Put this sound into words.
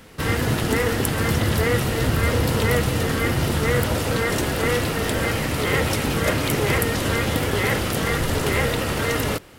Frogs outside my compound, croaking in the artificial mote surrounding the community square.